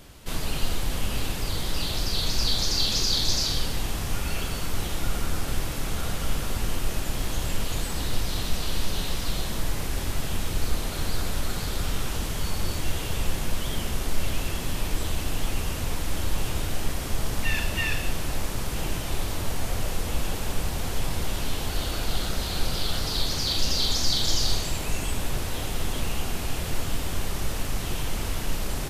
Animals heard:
Black-throated Green Warbler, Blackburnian Warbler, Blue Jay, Ovenbird, Red-eyed Vireo